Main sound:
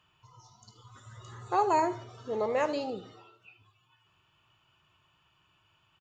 laughter